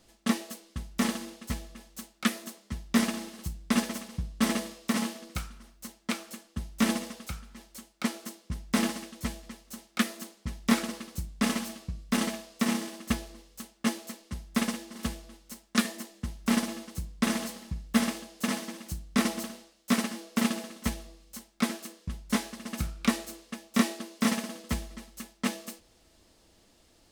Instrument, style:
drum kit, neworleans